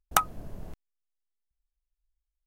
Tractor Ping #2
Play the city. Take objects whose purpose is to reproduce the social in its current configuration and turn them into something else by dint of a new orientation. New means, new methods, no ends; only process and the joy of experimentation.
Recorded with a Tascam Dr100 one cold evening on the Santa Cruz Wharf.
field-recording, hi-hats, sample-pack